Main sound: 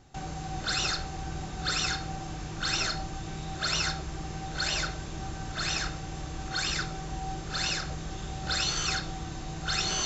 slide rail